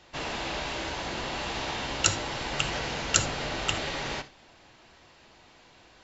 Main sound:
valve